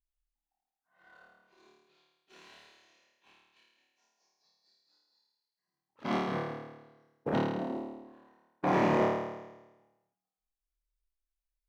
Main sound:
sniff